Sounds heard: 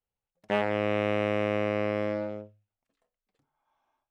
wind instrument and woodwind instrument, musical instrument, music